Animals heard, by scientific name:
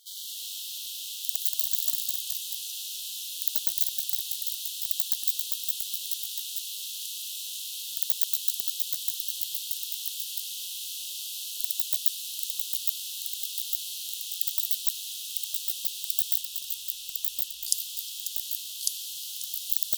Poecilimon deplanatus